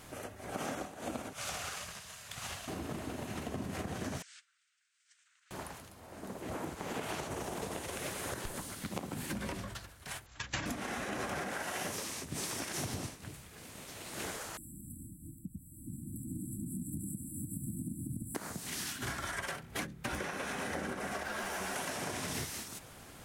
Lumikola, lumenluonti / A plastic snow pusher, a man clearing snow, rasping of the snow pusher in the snow
Muovisella lumikolalla aurataan, luodaan lunta. Lumikolan rahinaa lumessa.
Paikka/Place: Suomi / Finland / Vihti, Haapakylä
Aika/Date: 01.03 1984
Yle, Field-Recording, Cold, Snow-pusher, Tehosteet, Finland, Pakkanen, Winter, Snow, Talvi, Suomi, Lumi, Finnish-Broadcasting-Company, Soundfx, Yleisradio